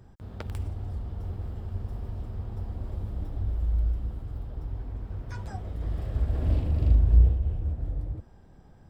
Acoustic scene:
bus